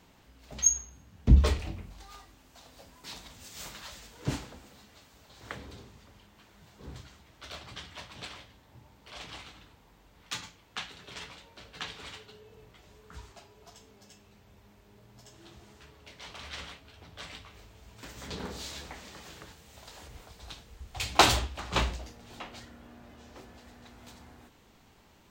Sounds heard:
keyboard typing, window open close